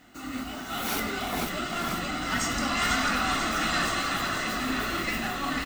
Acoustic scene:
cafe